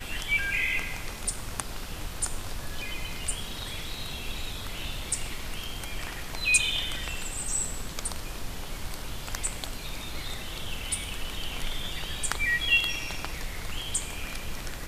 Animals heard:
Bay-breasted Warbler, Eastern Chipmunk, Rose-breasted Grosbeak, Veery, Wood Thrush